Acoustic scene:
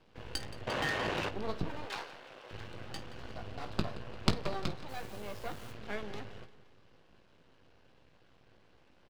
restaurant